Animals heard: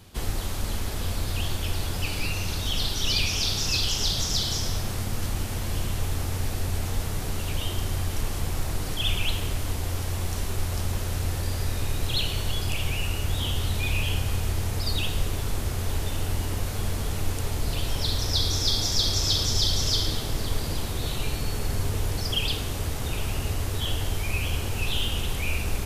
Eastern Wood pewee, Ovenbird, Red-eyed Vireo, Scarlet Tanager